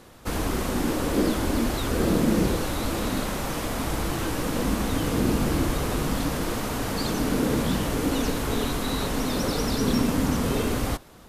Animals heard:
Dusky Flycatcher, MacGillivray's Warbler, Mountain Chickadee, Red-breasted Nuthatch